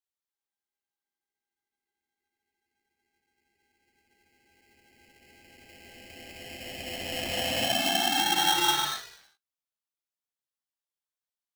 This was the sound of sombody yelling after I reversed it and added reverb to it and reversed it again. Made with Audacity.